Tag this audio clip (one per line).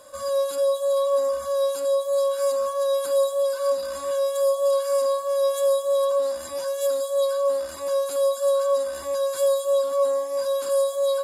clean
drone
glass
hard
instrument
loop
melodic
noisy
note
pressed
pressure
sustained
texture
tone
tuned
water
wine-glass